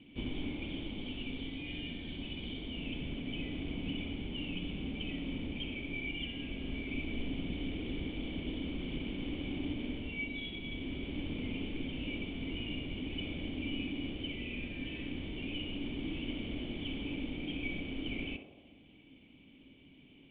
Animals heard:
American Robin, Ovenbird, Wood Thrush